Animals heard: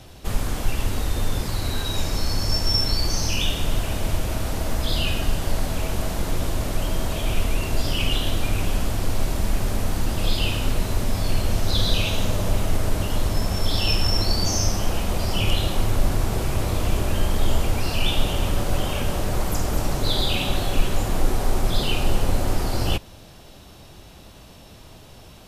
American Robin, Black-throated Blue Warbler, Black-throated Green Warbler, Red-eyed Vireo